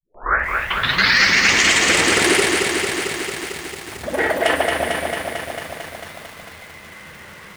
open the window
The window made of alumni and it's a little heavy because of double-glazed.
Recording by MIUI HM 1W.
room, windows